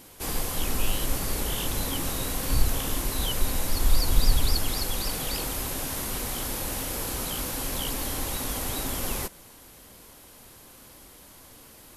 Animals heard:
Eurasian Skylark, Hawaii Amakihi